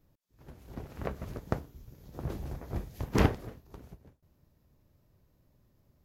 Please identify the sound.
Fabric being shaken and rustled
fabric, rustle